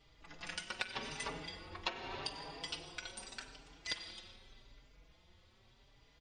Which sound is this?
Clattering Keys 01 processed 02
shaking, rattle, metal, shake, rattling, motion, shaked, clattering